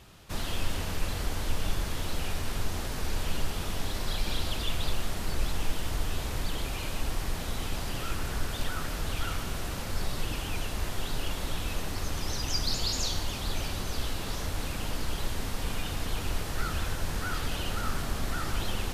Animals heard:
American Crow, Chestnut-sided Warbler, Indigo Bunting, Mourning Warbler, Red-eyed Vireo